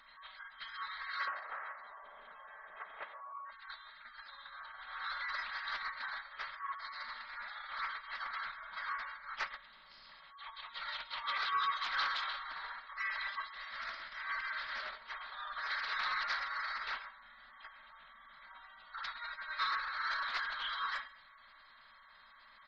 TB2 track 03a
This recording was done March 10th, 2009, on Sherman Island, California. Playback is at half-speed.
blackbirds, california, sherman-island